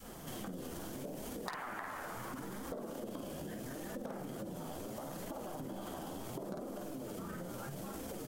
this is a recording i have done new years day.
01.01.2010,02:52 o clock in the morning.
best wishes!
ambient, shot, explosion, fireworks, sylvester, field-recording, newyearsday, live, berlin, ambience